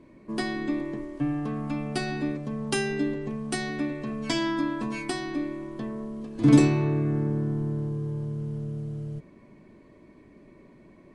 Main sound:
guitar